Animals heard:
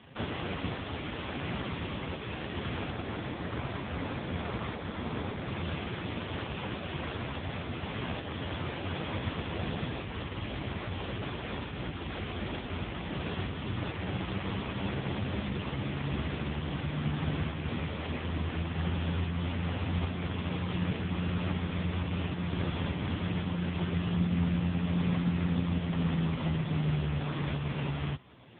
Black-throated Green Warbler